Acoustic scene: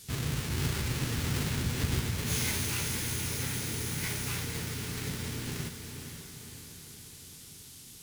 subway